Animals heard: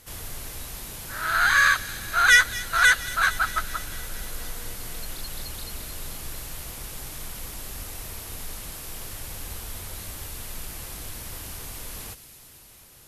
Erckel's Francolin, Hawaii Amakihi